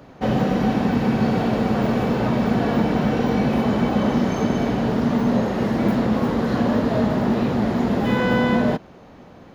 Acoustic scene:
subway station